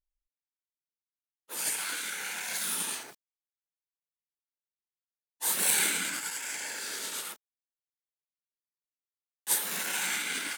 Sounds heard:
writing, domestic sounds and home sounds